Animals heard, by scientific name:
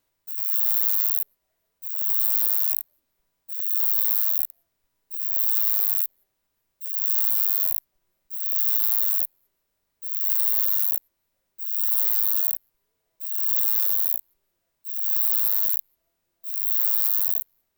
Uromenus elegans